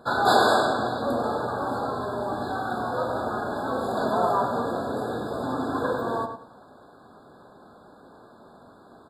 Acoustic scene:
subway station